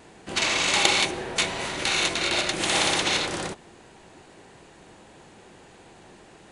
Metro station Barceloneta in Barcelona. The entrance gates at the metro stations in Barcelona. The typical sounds of automated ticket machines. Recorded with a MD recorder and a Electret Condenser Microphone with a Directive angle of 120°.